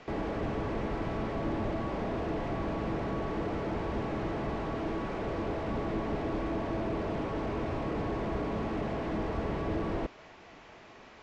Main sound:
fan